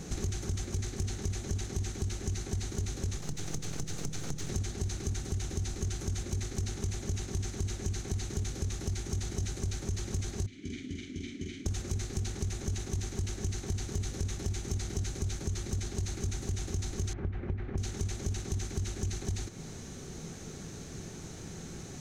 chitty bang sound tickling loop
A processed sound from "erdie lanz bulldog tractor engine outside" with looping on the tickle
chitty, outside, ralent, tractor, bucle, starting, lanz, loop, acceleration, engine